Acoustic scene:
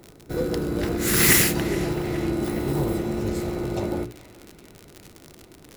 crowded indoor